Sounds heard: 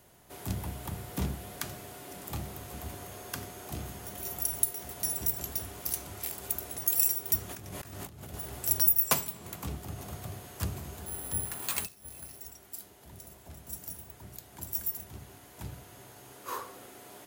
keyboard typing, keychain, vacuum cleaner